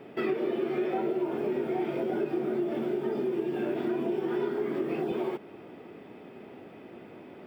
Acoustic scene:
park